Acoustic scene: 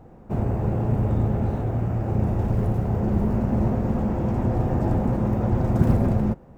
bus